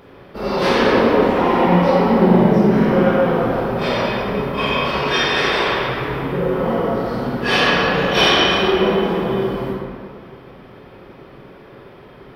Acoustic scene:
cafe